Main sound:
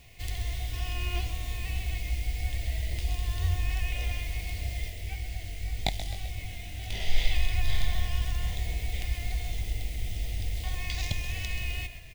mosquito